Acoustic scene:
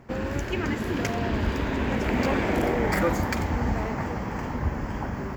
street